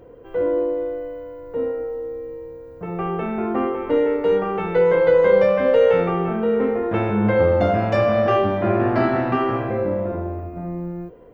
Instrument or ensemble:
solo piano